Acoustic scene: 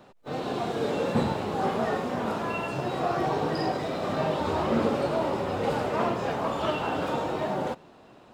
crowded indoor